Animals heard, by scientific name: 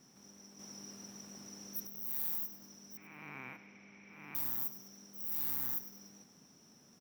Uromenus elegans